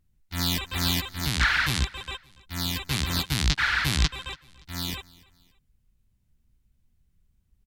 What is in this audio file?
8bit110bpm-12
The 8 Bit Gamer collection is a fun chip tune like collection of comptuer generated sound organized into loops
110, 8bit, 8, bit, bpm, com, loop